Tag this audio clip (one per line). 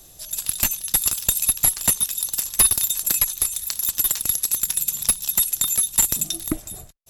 alarm
bell
keys